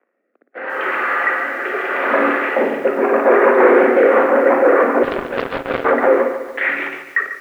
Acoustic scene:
restroom